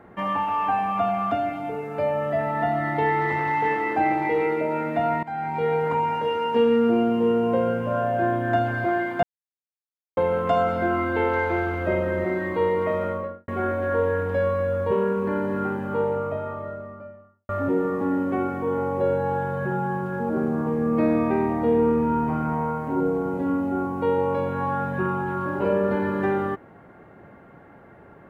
Chonology of love
This melody came up to my mind when I was exploring different Pad sounds over piano.
atmosphere, piano, drama, hope, pad, movie, love, music, sad, cinematic, theme, emotional, dramatic, film, romantic